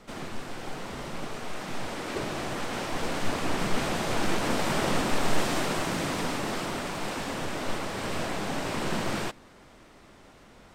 rough inconsistent waves
inconsistent beachbreak in Madeira
Recorded with Rode VideoMicro and Rodeapp in iPhone
atlantic, inconsistent, nature, sea, seashore, splash, tide